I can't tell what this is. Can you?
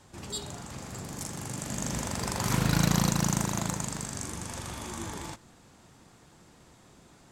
street busy scooters, people, Ouagadougou, Burkina Faso, Africa
Africa, busy, mopeds, people, scooters, street